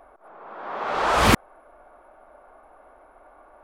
Bang Bullets Gun Smoke Transition Reverse - Nova Sound
7, Explosion, 5, bit, 8, Shooter, Sound, Digital, Explosive, Digi, Dark, Gunner, Guns, Flames, Nova, Shot, Shoot, Cyber, Arms, 8bit, 8-bit, Fire, Weapons, Firearms, Shotting, bits, Bombs